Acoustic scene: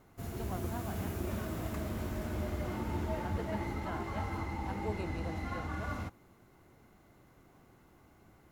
subway station